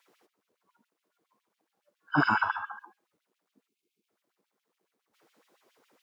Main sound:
sigh